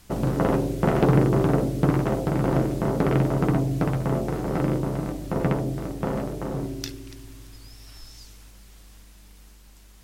Just making fish music with three drums